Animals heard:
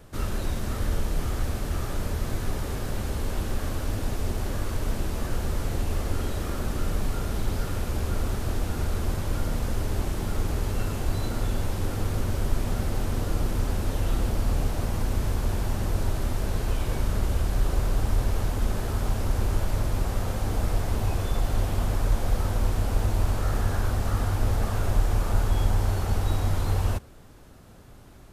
American Crow, Hermit Thrush